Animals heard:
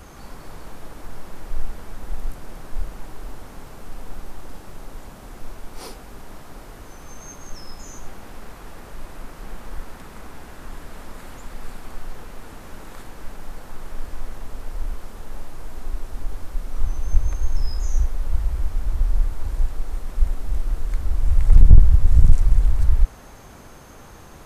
Black-throated Green Warbler, Yellow-rumped Warbler